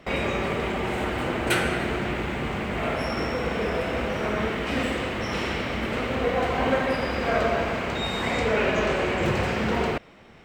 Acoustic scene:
subway station